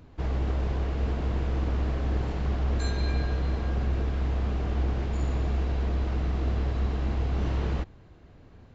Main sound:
fan